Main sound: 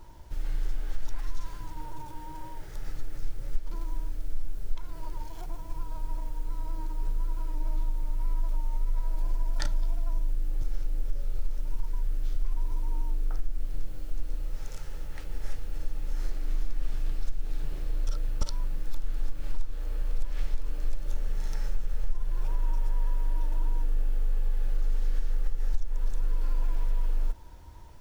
mosquito